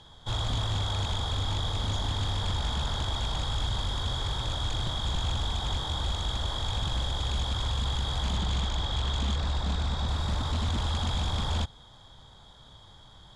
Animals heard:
Cedar Waxwing